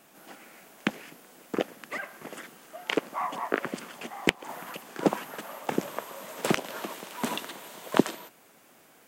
20160327 01.steps.night.BP4025
Noise of steps approaching on dirt road, with dogs barking in background. Recorded at Bernabe country house (Cordoba, S Spain) using Audiotechnica BP4025 inside blimp, Shure FP24 preamp, PCM-M10 recorder.
dirt-road, field-recording, night, steps